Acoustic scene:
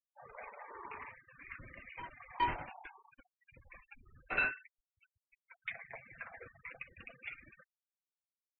kitchen